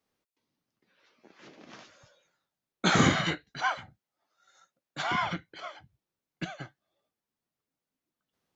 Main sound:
cough